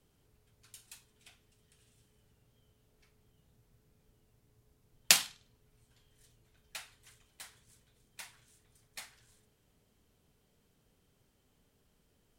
Shooting two cans with the bb gun.
aluminum, bb, can, gun, impact, percussion, plink, tin